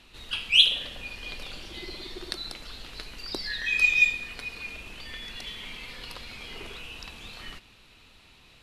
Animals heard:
Hawaii Akepa, Hawaii Amakihi, Iiwi, Red-billed Leiothrix